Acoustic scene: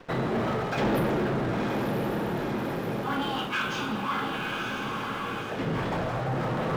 elevator